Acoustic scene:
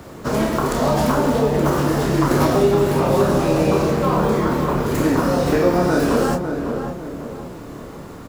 crowded indoor